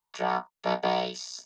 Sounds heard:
speech, human voice